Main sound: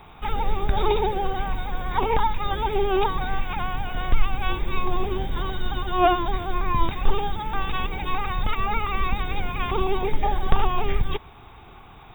mosquito